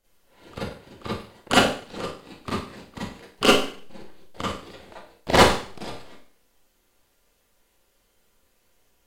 Shaking Microphone
I put my awful dynamic microphone in a crisp packet and started shaking the microphone to a beat.
microphone, shaking, awful, rattling, shake, bag, dynamic, motion, shaked, mic